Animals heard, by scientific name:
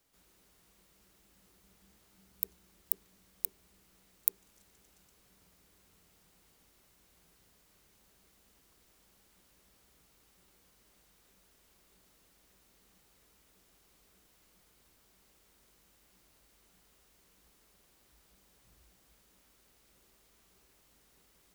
Tylopsis lilifolia